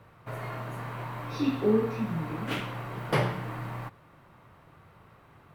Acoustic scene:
elevator